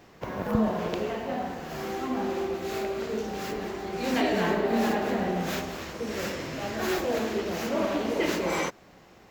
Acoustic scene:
crowded indoor